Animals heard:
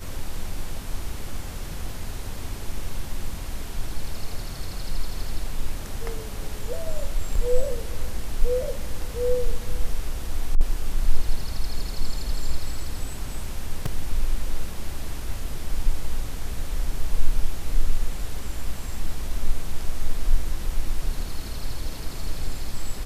Dark-eyed Junco, Golden-crowned Kinglet, Mourning Dove